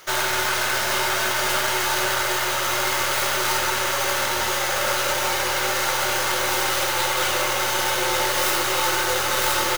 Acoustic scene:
restroom